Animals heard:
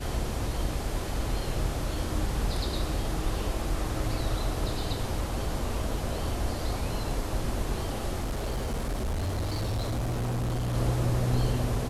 American Goldfinch